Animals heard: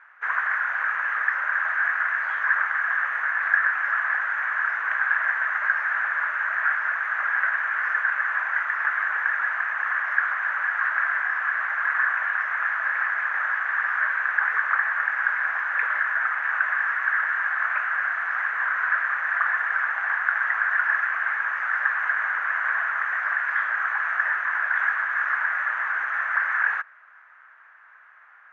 Cabanis's Wren